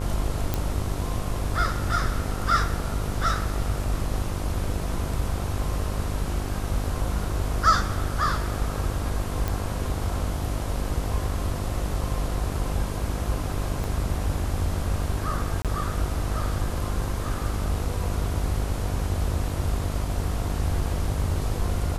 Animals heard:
American Crow, Canada Goose